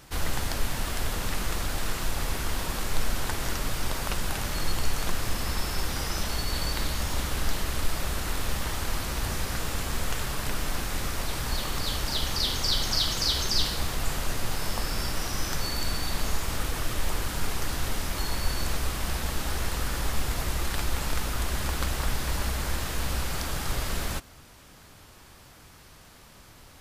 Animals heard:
Black-throated Green Warbler, Ovenbird